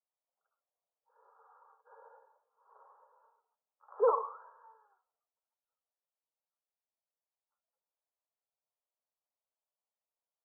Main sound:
sneeze